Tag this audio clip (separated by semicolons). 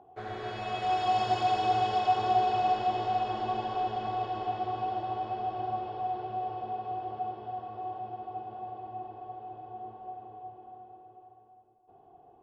drone; deep-space; long-reverb-tail; ambient